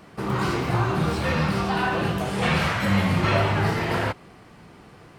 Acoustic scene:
restaurant